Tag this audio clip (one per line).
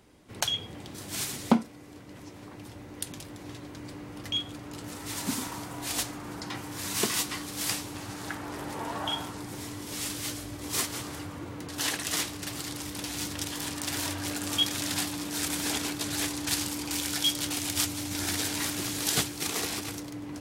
field-recording
pack
bags
scanner
beep
checkout